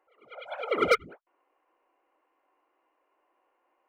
Sinus double phase 2 echo invert
Ideal for making house music
Created with audacity and a bunch of plugins
acid, fx, house, ping, quality